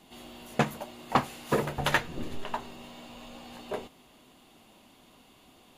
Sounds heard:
door open close, footsteps